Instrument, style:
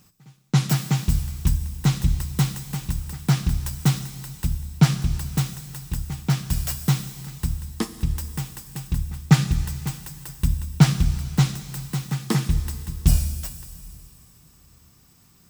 drum kit, funk